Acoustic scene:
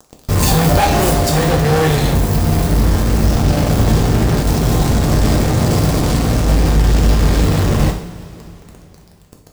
car